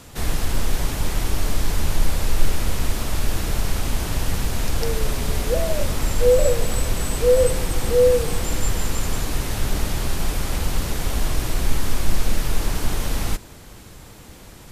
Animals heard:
Golden-crowned Kinglet, Mourning Dove